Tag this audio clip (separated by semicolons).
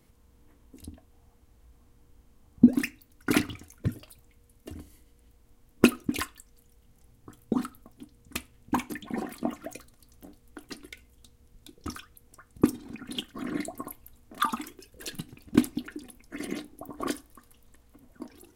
water; toilet; dripping; bubbling; slurping